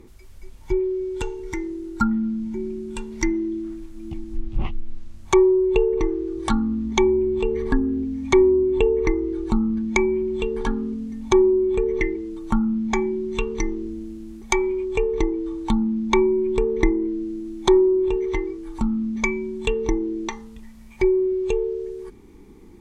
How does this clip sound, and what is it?
Kalimba african
record of african kalimba by Audiotechnica condeser microphone.
instrument, kalimba, percussion